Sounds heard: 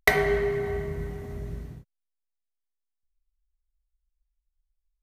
dishes and pots and pans, domestic sounds and home sounds